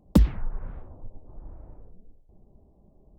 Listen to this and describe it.
ss-recordrundown SN
A thick post nuclear snare - great as a low volume accent to another snare.
electronic, snare